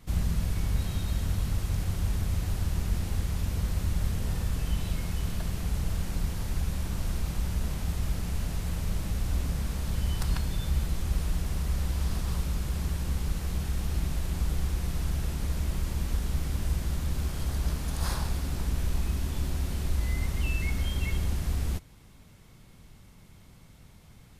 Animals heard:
Hermit Thrush